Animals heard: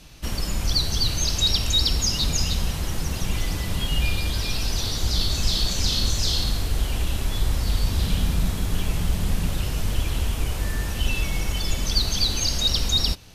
Chestnut-sided Warbler, Hermit Thrush, Indigo Bunting, Ovenbird, Red-eyed Vireo